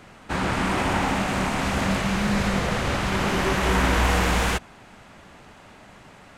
Verkehr (Zuerich auf Hardbruecke) auf Bruecke, grosse Stereobreite, permanent, dicht, Lastwagen, Auto, Busse
M-S Recording of a loud highway in Zurich City, lots of Cars, Trucks passing by. The Recording was made standing on the Hardbruecke, one of the largest bridges in Zurich.
car, dense, field-recording, loud, m-s-stereophony, traffic, train, truck, zurich